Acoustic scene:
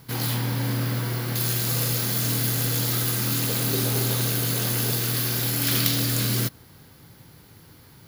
restroom